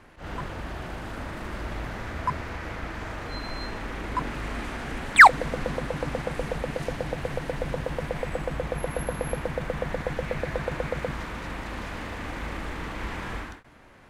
Crosswalk "go" sound
Dublin 2018